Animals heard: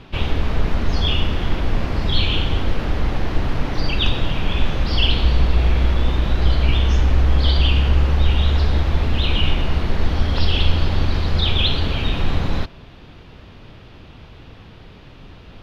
Eastern Wood pewee, Red-eyed Vireo